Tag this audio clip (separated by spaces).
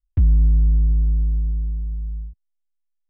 bass serum kick Sub vst 808